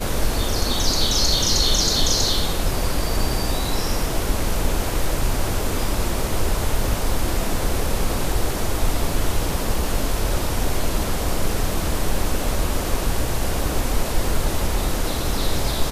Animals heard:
Black-throated Green Warbler, Ovenbird